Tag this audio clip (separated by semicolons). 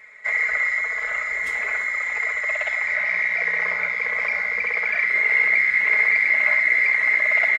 Frogs; marsh; peepers; pond; Spring; Wall-O-Frogs